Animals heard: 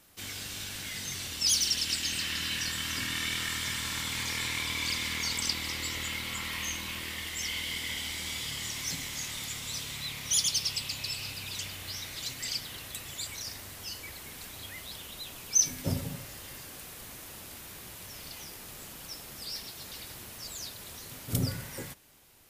Speckled Mousebird